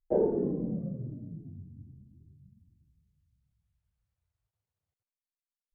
CP Sci-Fi Ship Pass 03
A spaceship flyby. A little doppler shift in there. A little reminiscent of a tie fighter.
sci-fi, spaceship, swish, whoosh